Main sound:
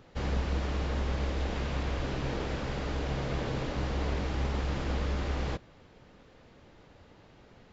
fan